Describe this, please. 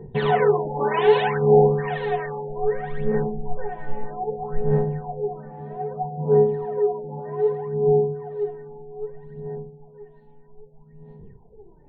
smaller Wind gong, strikes and small crescendo passage
music, wind, gong, healing